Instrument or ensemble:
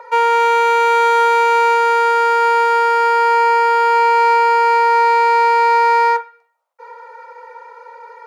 tenor saxophone